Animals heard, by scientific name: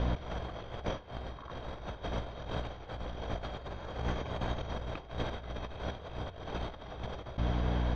Phyllomedusa distincta